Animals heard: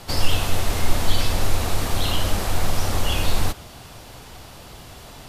Red-eyed Vireo